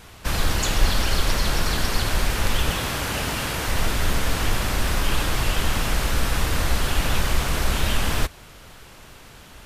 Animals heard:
Ovenbird, Red-eyed Vireo